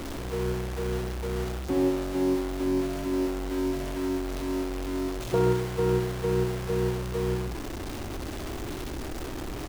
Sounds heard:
piano, keyboard (musical), musical instrument, music